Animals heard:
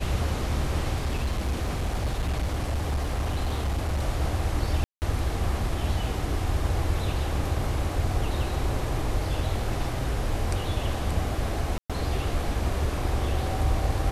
Red-eyed Vireo